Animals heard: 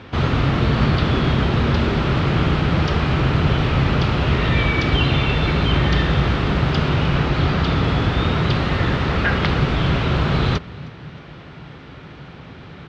Black-and-white Warbler, Eastern Wood pewee, Hermit Thrush